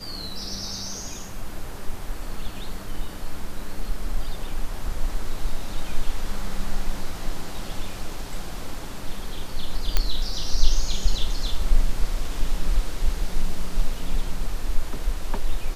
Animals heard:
Black-throated Blue Warbler, Ovenbird, Red-eyed Vireo, Winter Wren